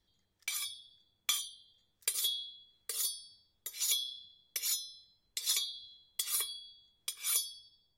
Sliding Metal Rob Against Copper Pipe (Sounds like Sword)
Hitting and sliding metal rod against copper pipe. Sounded similar to a sword.
battle, sword, hit, ring, fight, clang, chang, knight, sliding, Pipe, medieval, blade, combat, metal, swords, sword-fight, clank, ching